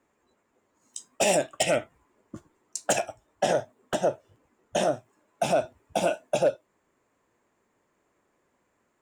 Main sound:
cough